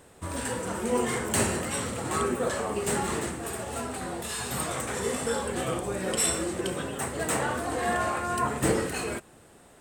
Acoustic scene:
restaurant